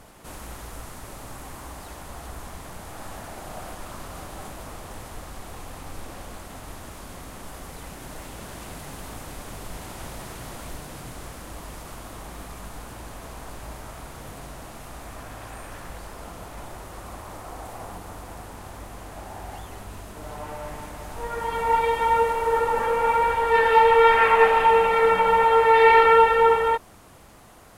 Barn Noise
Strange noise that emanated from a barn that was being built on the Somerset/Wiltshire border. Possibly created by the machine laying the flooring. Also wind, some distant traffic, birdsong.